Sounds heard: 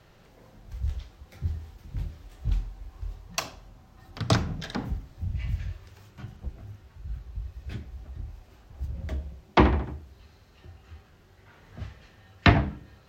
door open close, footsteps, light switch, wardrobe drawer open close, window open close